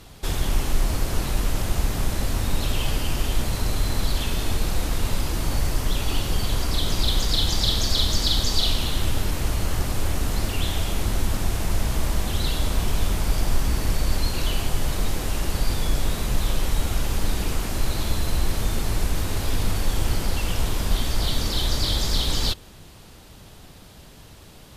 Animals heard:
Eastern Wood pewee, Ovenbird, Red-eyed Vireo, Winter Wren